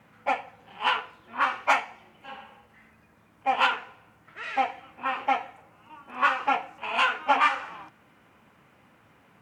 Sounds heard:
bird vocalization and bird call and bird song, bird, wild animals, animal